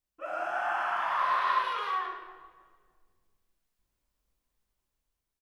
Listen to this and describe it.
Male screaming in a reverberant hall.
Recorded with:
Zoom H4n